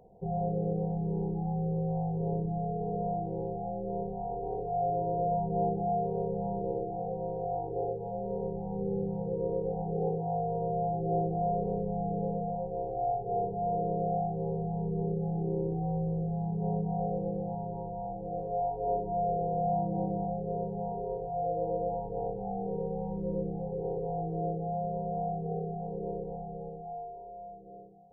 This sample is part of the "SineDrones" sample pack. 2 minutes of pure ambient sine wave. Dense weird horror and dark atmosphere. A bit higher frequencies than 'Sine Drone 01'.
ambient, atmosphere, drone, reaktor, sine-waves